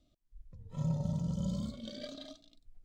Death 1 - The Ridge - Spanker
Part of a boss-enemy I made for a student-game from 2017 called The Ridge.
Inspired by the Bioshock Big Daddy and The Boomer from Left 4 Dead.
Recorded with Audacity, my voice, a glass of water and too much free-time.